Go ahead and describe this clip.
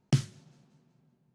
Fat Vintage Snare
This is the aggregate recording of three different mics on a vintage Ludwig snare. Shure Sm57 on top, Royer 121 on bottom, mixed with a mono Neumann U47 overhead set up. Recorded beautifully on an API: Legacy Plus Console at a studio in Boston.